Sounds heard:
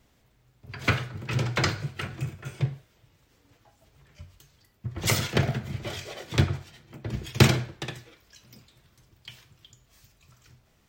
cutlery dishes